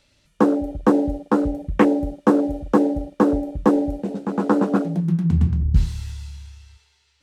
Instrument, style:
drum kit, punk